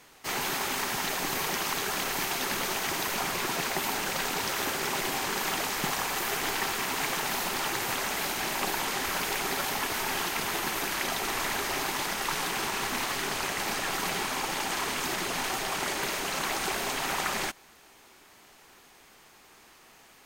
mountain stream
brook, field-recording, flow, flowing, mountain, river, stream, water